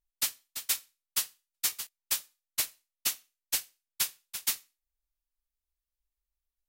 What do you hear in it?
Hats
Made in Reason, EDS06s
hat, hats, techno